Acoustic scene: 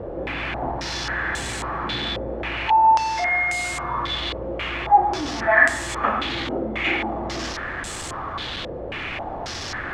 elevator